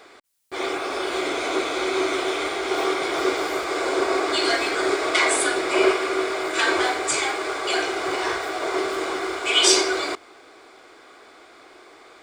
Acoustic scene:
subway